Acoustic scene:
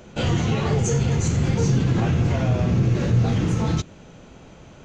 subway